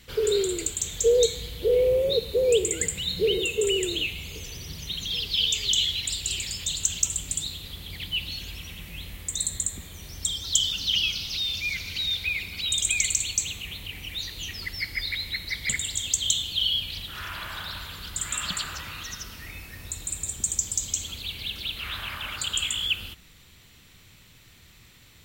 Linnunlaulu, lintuja metsässä, kevät / Birdsong, birds in the forest in the spring, robin ticking, wood pigeon hooting, other birds in the bg
Lintuja havumetsässä, punarinta tiksuttaa, sepelkyyhky huhuilee. Taustalla muita lintuja.
Paikka/Place: Suomi / Finland / Lohja, Karkali
Aika/Date: 08.05.2002
Bird, Birds, Field-Recording, Finland, Finnish-Broadcasting-Company, Forest, Linnunlaulu, Linnut, Lintu, Luonto, Nature, Soundfx, Spring, Suomi, Tehosteet, Wood-pigeon, Yle, Yleisradio